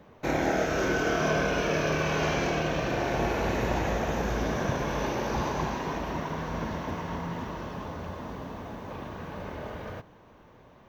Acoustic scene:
street